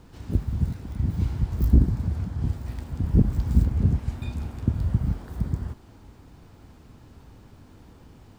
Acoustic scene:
residential area